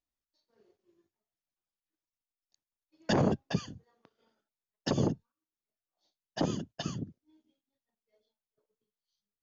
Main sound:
cough